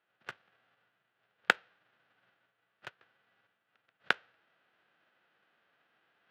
Opening and closing a flip phone twice